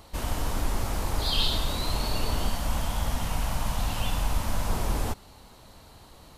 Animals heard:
Eastern Wood pewee, Red-eyed Vireo, Scarlet Tanager